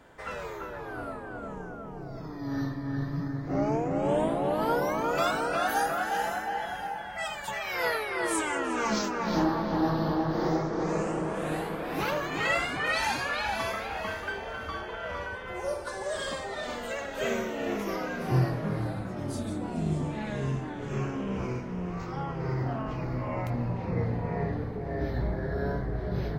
Oscillating Malfunction
Oscillating female voice, made in Fruityloops.